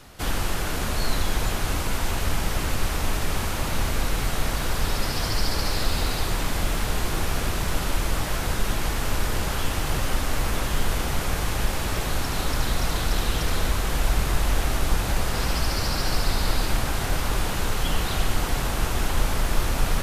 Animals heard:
Eastern Wood pewee, Ovenbird, Pine Warbler, Red-eyed Vireo